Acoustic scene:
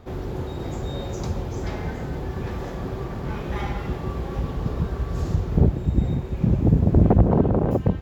subway station